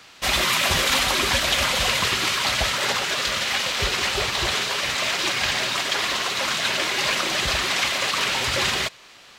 Water flowing into a drain 2
Recorder water going into a drain from a small fish pond. Can be useful also as a stream sound or small waterfall. (Check out my music on streaming services too - search for Tomasz Kucza.)
babbling, brook, creek, drain, flow, flowing, liquid, river, splash, stream, water, waterfall